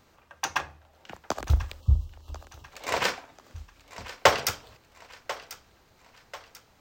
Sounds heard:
footsteps